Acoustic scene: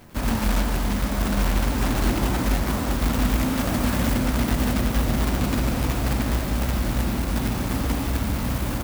street